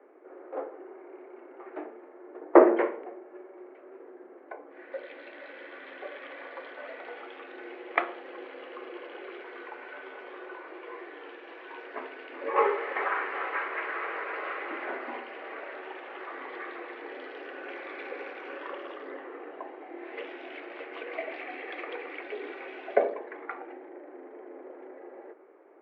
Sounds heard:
door open close, light switch, running water, toilet flushing